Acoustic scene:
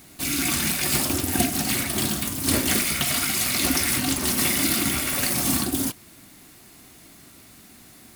kitchen